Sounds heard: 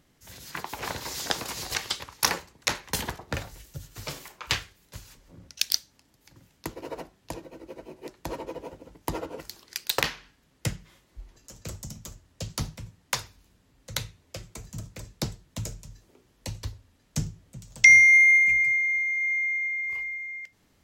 keyboard typing, phone ringing